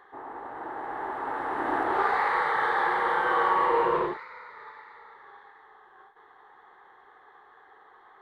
THis is a spooky effect of a ghost sliding by